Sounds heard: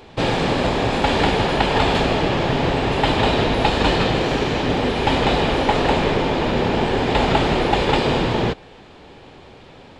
train, rail transport, vehicle